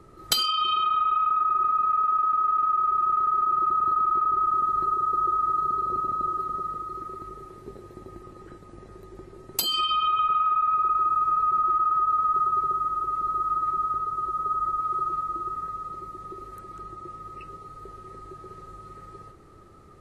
cukraus dangtelis42
metal lid spinning on various surfaces, hit by other objects